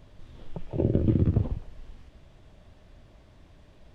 small ball spinning on a wooden surface
tiny ball spinning on a wooden floor
spinning, ball, toy